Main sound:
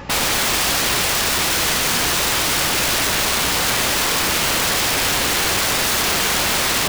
fan